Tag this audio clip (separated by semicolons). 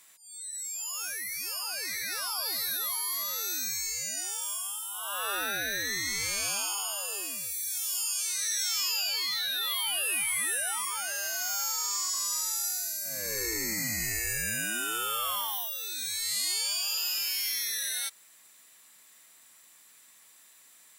fm-synthesis; heterodyne; radio; radio-tuning